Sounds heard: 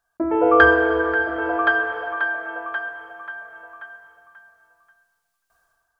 piano, keyboard (musical), musical instrument, music